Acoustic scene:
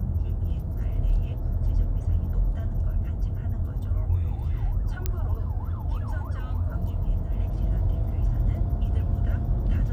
car